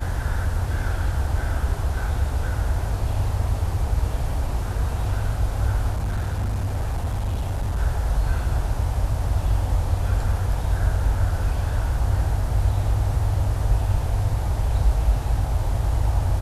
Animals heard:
American Crow